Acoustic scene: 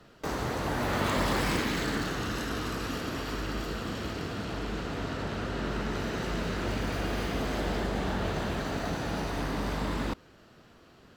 street